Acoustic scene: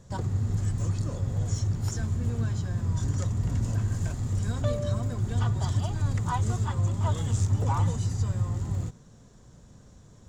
car